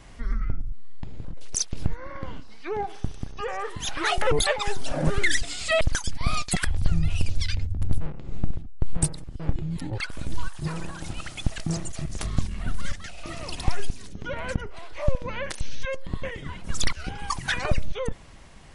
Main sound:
speech